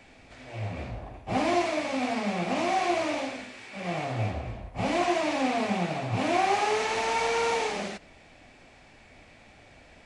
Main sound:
power drill